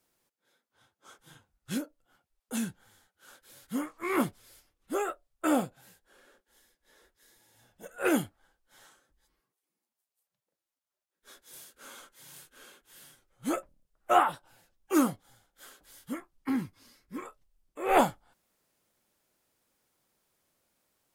Fight Reaction Person 2
Male 35 yo
punches , pain, fighting, attack, hit, Angry breath.
aggression, angry, attack, breathing, fighting, hit, pain, punches